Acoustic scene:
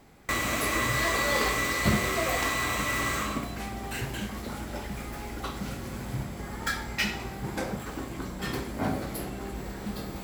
cafe